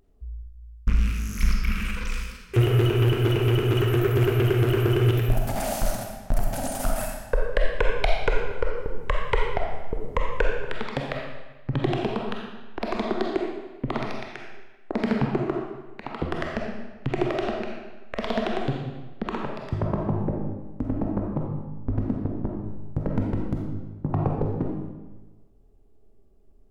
Morphagene reel made with Serge modular synthesizer modules.
morphagene, mgreel, modular-synth